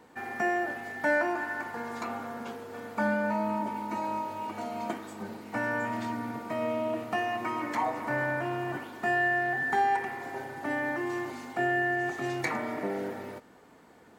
String in the make 3
Uneek guitar experiments created by Andrew Thackray
Guitar, Instrumental, strings